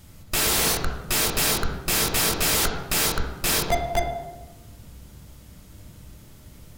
Casio pt-1 "rhumba" drum pattern
80s, casio, drumloop, loop, pt1, retro, rhumba